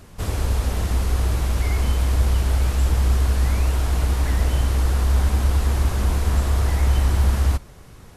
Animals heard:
unidentified bird